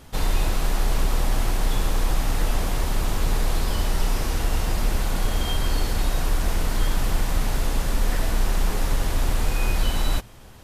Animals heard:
Hermit Thrush